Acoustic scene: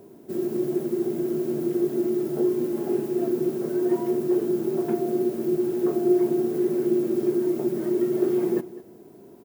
subway